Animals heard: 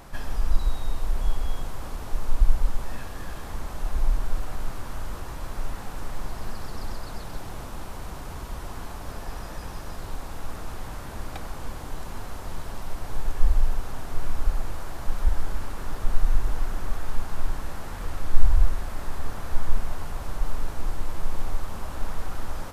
Black-capped Chickadee, Blue Jay, Yellow-rumped Warbler